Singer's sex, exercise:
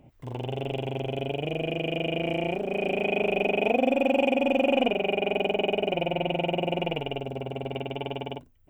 male, arpeggios